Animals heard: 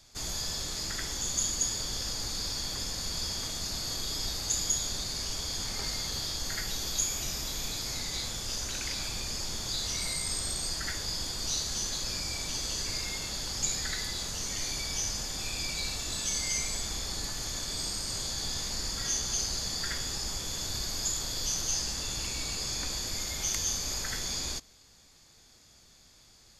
Hauxwell's Thrush, Little Tinamou, unidentified bird